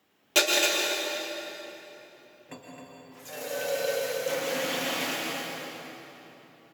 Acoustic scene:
kitchen